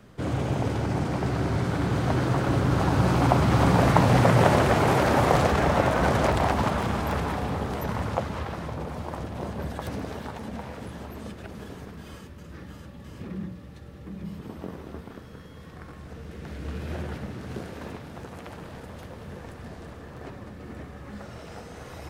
truck pickup pull up slow, reverse, and stop on gravel